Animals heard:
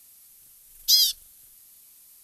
Hawaii Amakihi